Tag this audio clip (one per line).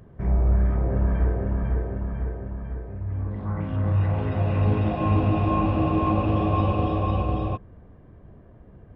ambient
dark
eerie